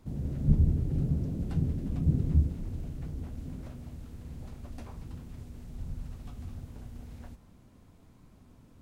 Thunderstorm Indoor
A very energetic thunderstorm recorded from inside a house.
2 Primo EM172 Mic Capsules -> Zoom H1 Recorder
ambient, EM172, field-recording, h1, indoor, primo, rain, room, thunder, zoom